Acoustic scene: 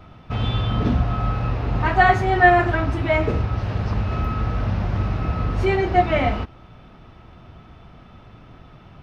residential area